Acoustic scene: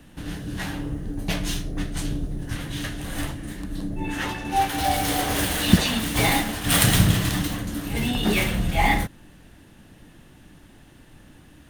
elevator